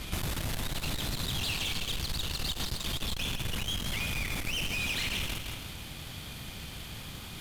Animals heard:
Ovenbird, Red-eyed Vireo, Rose-breasted Grosbeak